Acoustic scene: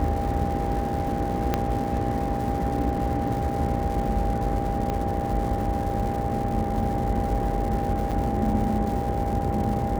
residential area